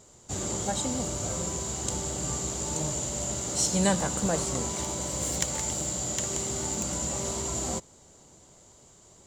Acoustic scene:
cafe